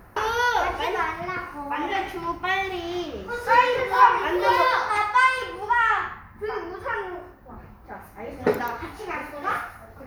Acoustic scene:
crowded indoor